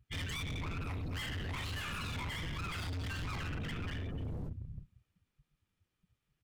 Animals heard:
Red-eyed Vireo, Rose-breasted Grosbeak